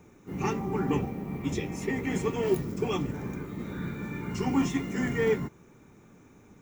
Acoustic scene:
car